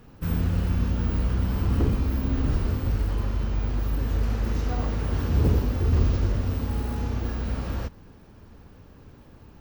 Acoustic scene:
bus